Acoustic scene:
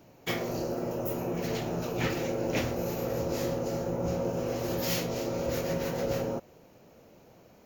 restroom